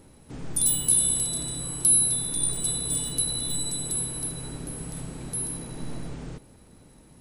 Delicate musical metal wind chimes.